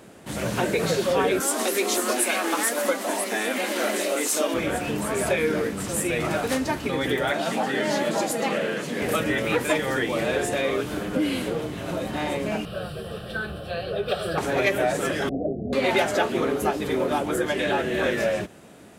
Inside a busy chattery train
Dublin 2018